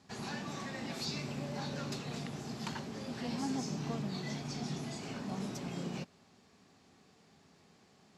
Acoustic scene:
crowded indoor